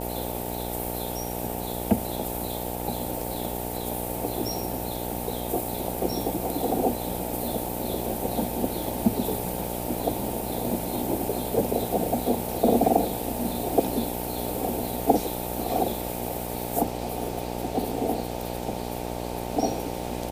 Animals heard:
Cinnamon-chested Bee-eater